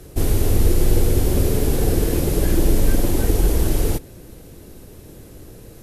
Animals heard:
Erckel's Francolin